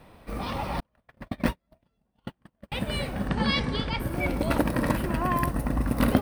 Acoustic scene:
park